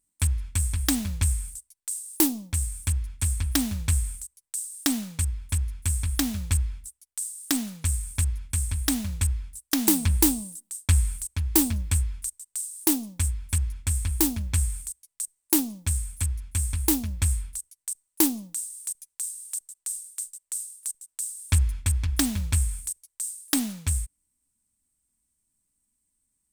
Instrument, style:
drum kit, hiphop